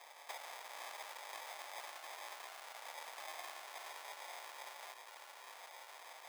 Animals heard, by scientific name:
Quesada gigas